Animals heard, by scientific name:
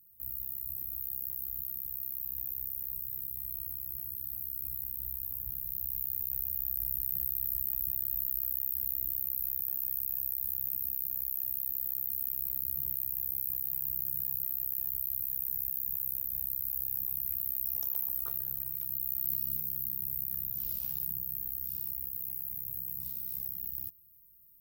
Ruspolia nitidula